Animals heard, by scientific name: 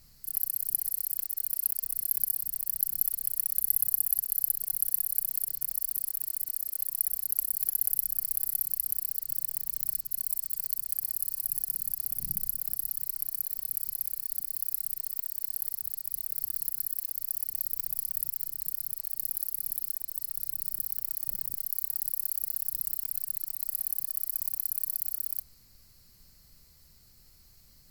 Polysarcus denticauda